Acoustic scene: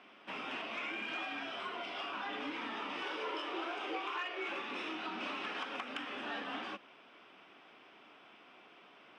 restaurant